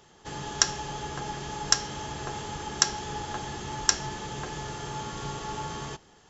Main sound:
valve